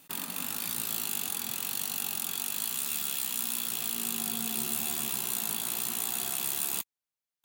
MySounds GWAEtoy Bike
field, recording, TCR